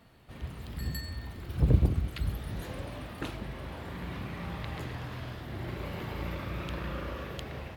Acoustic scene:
residential area